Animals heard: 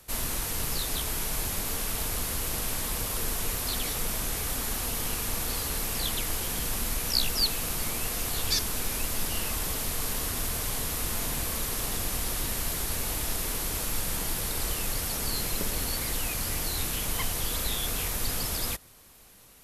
Eurasian Skylark, Hawaii Amakihi